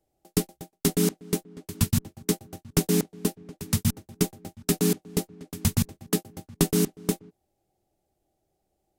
Drums loop Massive 120BPM-04
120bpm, drums, loop